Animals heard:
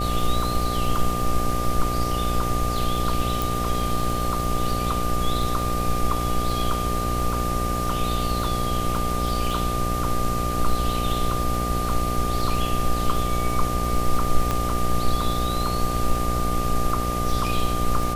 Blue Jay, Blue-headed Vireo, Eastern Wood pewee, Red-eyed Vireo, Unknown Mammal